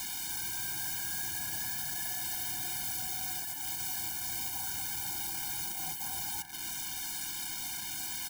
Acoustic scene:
subway